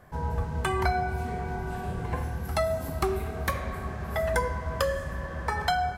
Having just fijnished re-stringing a 1906 Steinway 'B' for St. Peter's Episcopal Church, Morristown, New Jersey,USA, I was admiring the low-frequency response I sensed while putting in the bass strings, which are the final stages of such a re-stringing. Since i am inclined to improvise musically in ANY situation, I quickly activated my ZOOM recorder (you can guess at which part of the recording I risked re-positioning the recorder) and began to hold forth. Feels like a possible Calvin-and-Hobbs sound track.--PM